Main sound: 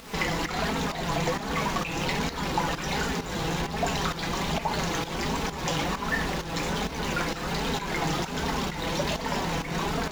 pump